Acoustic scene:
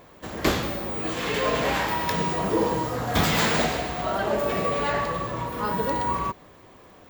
cafe